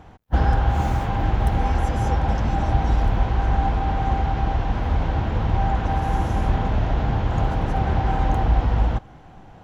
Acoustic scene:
car